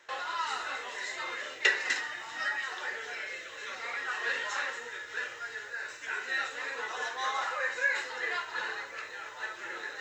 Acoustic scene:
crowded indoor